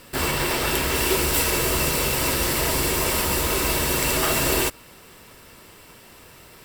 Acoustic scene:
restroom